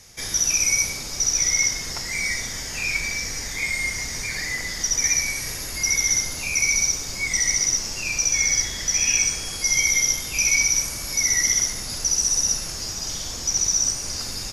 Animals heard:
Amazonian Barred-Woodcreeper, Amazonian Grosbeak, Cinnamon-throated Woodcreeper, Long-winged Antwren, White-necked Thrush